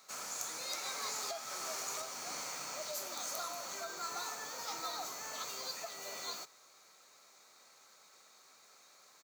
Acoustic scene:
street